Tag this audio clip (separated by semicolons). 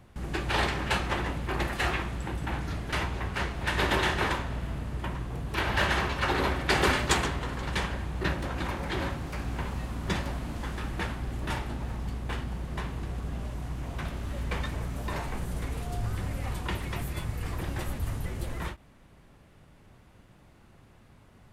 Point; Field-Recording; University; Park; Koontz; Elaine